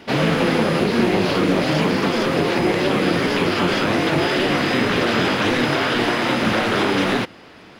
shortwave layered
this sample started a 6 tracks recorded from various places across the shortwave bands. each was adjusted for level prior to mixing in Audacity. A small amount of bass-boost is applied as well as some compression. one channel has been offset in time about 1 second. Icom IC706, Zoom H4.
radio, shortwave